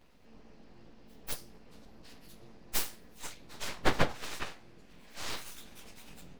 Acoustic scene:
restroom